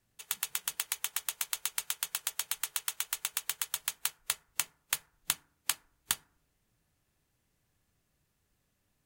Strobe click
The noise of a strobe light.Recorded with a Zoom H2n.
Normalized and noise reduction with Audacity.
electricity, Sound-effect, machine, strobe